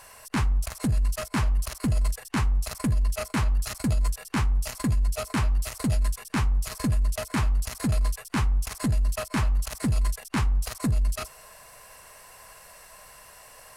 An assembled loop made out of samples, some of them being from free vsts like Adern KickMe and Dream Drums and are further processed using free effect plugins. Other are from free sample packs and are also gently processed to death and beyond.
Percussion, Beat, Techno, House, Oldschool, Loop, Gritty, Drums, Dance